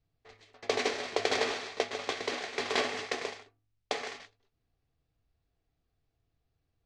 Rhythmic sounds of glass mancala pieces in their metal container.
clatter, game, glass, mancala, metal, rhythm